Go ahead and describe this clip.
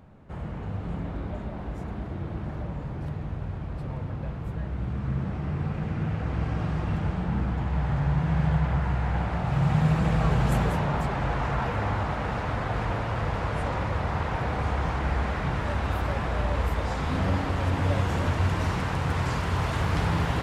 Nashville Streets
On-site recording of streets in downtown Nashville, TN.
ambience, city, field-recording